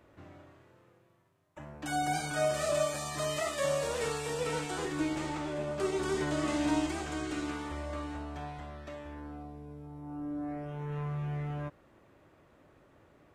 The Roland D-50's Sitar test.
Roland, Sitar